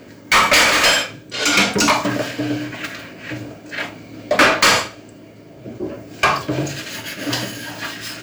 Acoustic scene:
kitchen